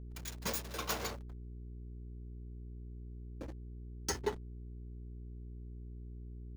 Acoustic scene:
kitchen